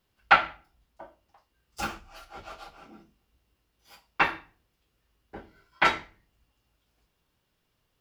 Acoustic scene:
kitchen